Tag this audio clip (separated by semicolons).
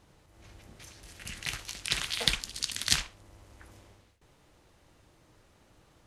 bones; breaking; cauliflower; foley; horror; pulse; vegetable